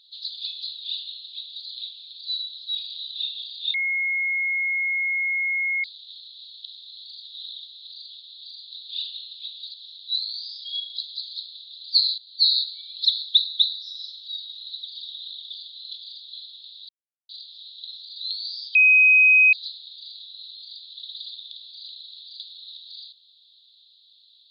nature grass valley ca 002
Collected recordings of bird and pond life sounds.
recorded at Grass Valley CA USA 2013.
ambiance, ambient, birds, California, field-recording, insects, marshes, nature, pond, Sierra-foothills, spring, USA